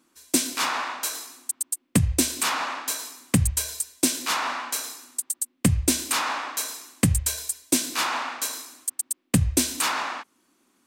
Dubstep Drum+Perc loop 130bpm
A Dubstep Drum loop that I created intended for use in either Dubstep or Chillout.